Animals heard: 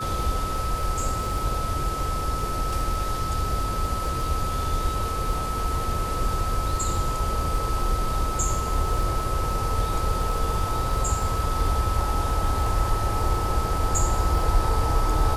unidentified bird